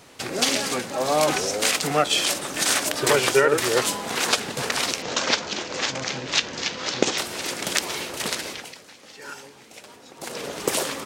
chuze cizincu v prazske ulici
walk people from abroad after the Prague street